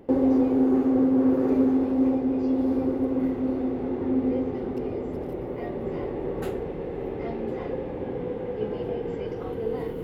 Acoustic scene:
subway